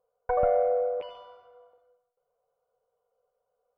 GUI Sound Effects 073
GUI Sound Effects
Beep, Design, Interface, GUI, Game, Menu, Sound, Effects, SFX